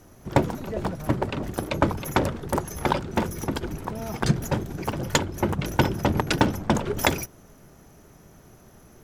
SE Horse & wagon with lots of wooden & metal rattle
Recorded from an old carriage.
rec equip - Sennheiser MKH 416, Tascam DR 680
carriage, horse